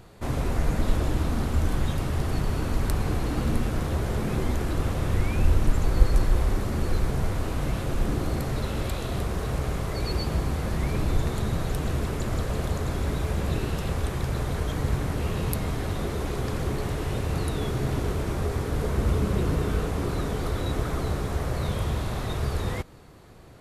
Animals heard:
American Crow, Northern Cardinal, Red-winged Blackbird